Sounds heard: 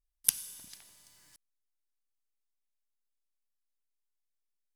scissors, domestic sounds and home sounds